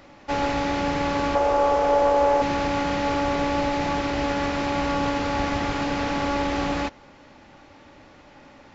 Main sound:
fan